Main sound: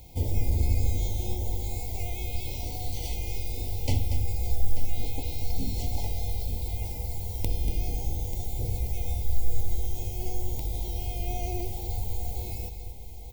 mosquito